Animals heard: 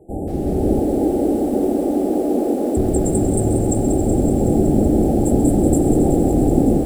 Rufous-capped Warbler